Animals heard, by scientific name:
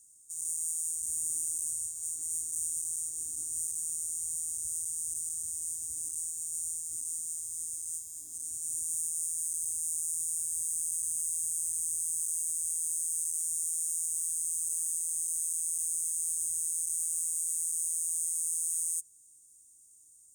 Diceroprocta eugraphica